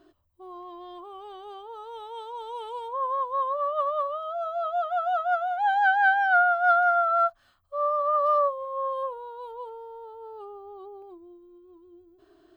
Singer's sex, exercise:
female, scales